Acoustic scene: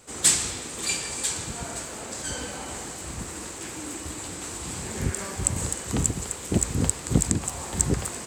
subway station